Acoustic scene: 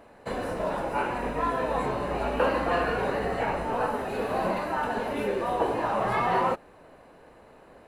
cafe